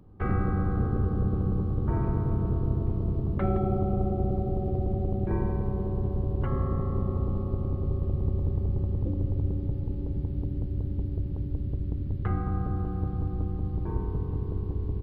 Technically, there is not anything new, just recorded the sound of a small chama, then elongated the record in a WavePad concept. By weaveing some three tracks on same timeline I got a rather enjoying product, which can be useful for the pressed romulans. The clip was sent by Intergalactic Health'nCare cente
meditation, multiclips, relaxation, romulans, three-minutes